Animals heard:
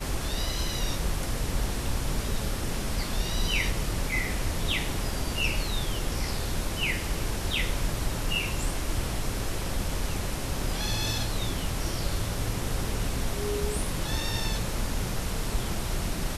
Streaked Saltator, White-tipped Dove, unidentified bird